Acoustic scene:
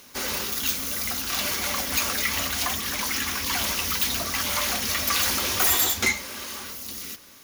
kitchen